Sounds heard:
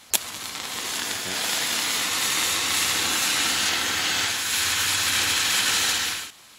fire